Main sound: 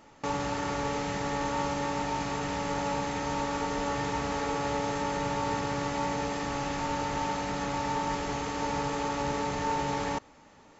fan